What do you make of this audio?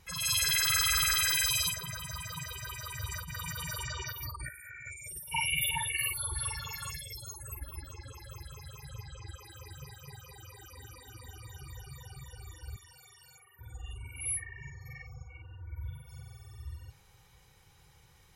science fiction noise